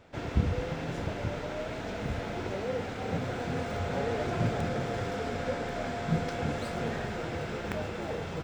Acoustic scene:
subway